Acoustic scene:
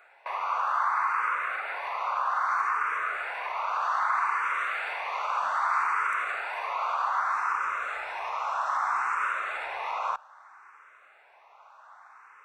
street